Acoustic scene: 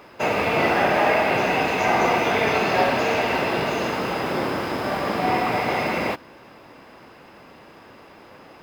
subway station